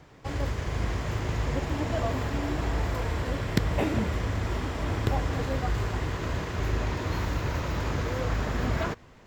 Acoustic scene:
residential area